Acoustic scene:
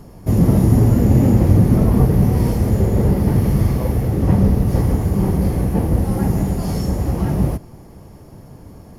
subway